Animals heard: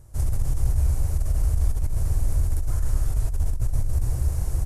Red-bellied Woodpecker